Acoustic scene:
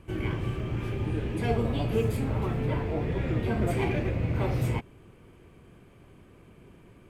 subway